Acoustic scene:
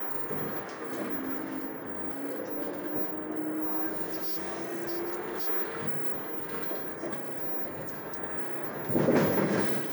bus